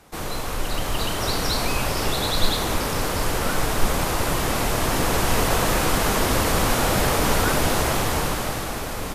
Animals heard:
Fox Sparrow